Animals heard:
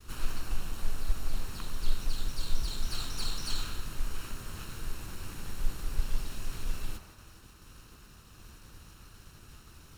Ovenbird, Yellow-bellied Sapsucker